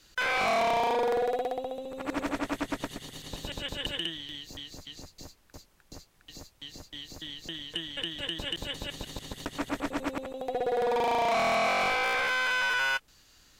tcm-racing-join glitched
a glitched version of some of the audio i made thats for if you join a multiplayer room.